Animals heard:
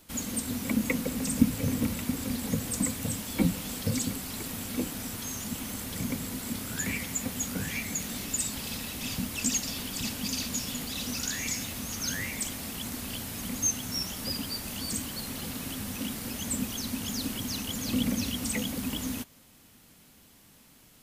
Mouse-colored Penduline-Tit, Red-fronted Prinia, Rufous Chatterer